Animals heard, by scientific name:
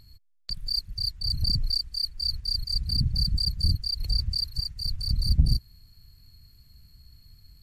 Gryllus campestris